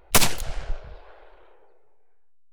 Firing Singleshot Rifle 2
Field recording of a rifle # 4.
rifle, firing, shooting, Firearm, gun, shot, FX, weapon